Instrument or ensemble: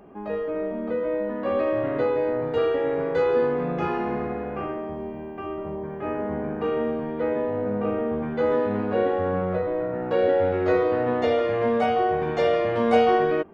solo piano